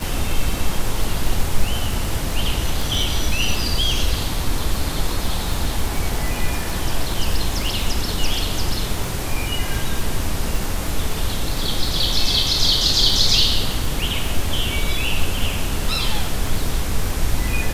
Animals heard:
Black-throated Green Warbler, Ovenbird, Scarlet Tanager, Wood Thrush, Yellow-bellied Sapsucker